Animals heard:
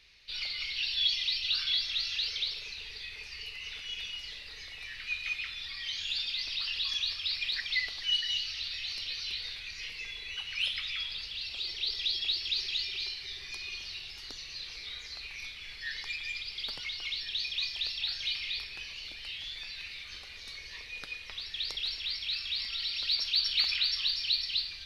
Hawaii Amakihi, Hawaii Creeper, Iiwi, Omao, Red-billed Leiothrix, Warbling White-eye